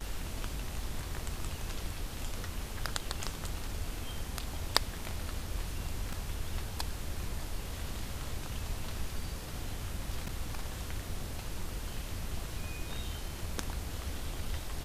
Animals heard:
Hermit Thrush, Ovenbird